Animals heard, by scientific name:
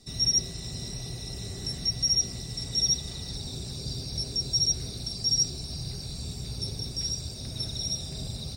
Xenogryllus marmoratus